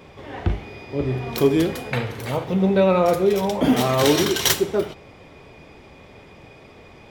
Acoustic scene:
restaurant